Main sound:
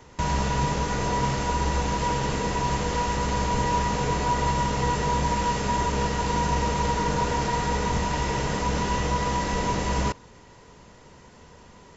fan